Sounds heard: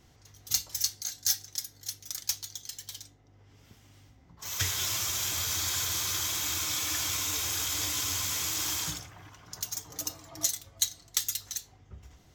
cutlery dishes, running water